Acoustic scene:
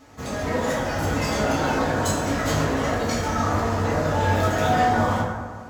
restaurant